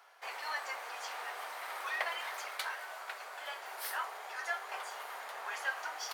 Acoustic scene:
bus